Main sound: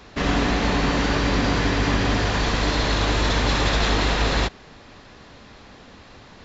pump